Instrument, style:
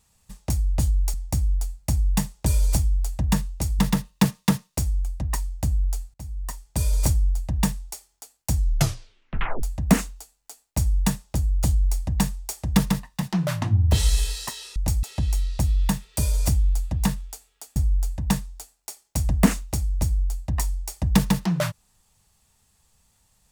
drum kit, rock